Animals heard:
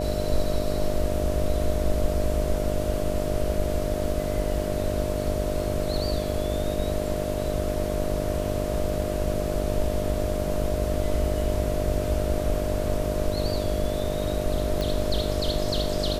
Eastern Wood pewee, Ovenbird, Pine Warbler